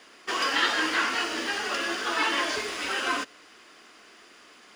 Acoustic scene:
restaurant